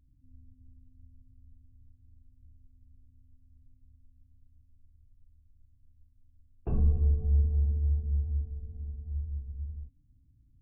Contact mic recording of a large folding clothes hanger/dryer. Tapped and plucked on the stems for hanging clothes to create some weird drone/percussion hits.
Recorded with a LOM Geofon contact microphone into a Sony PCM-A10 handheld recorder.